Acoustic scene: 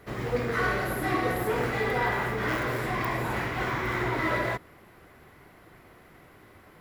crowded indoor